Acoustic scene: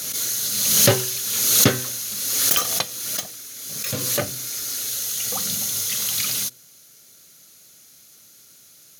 kitchen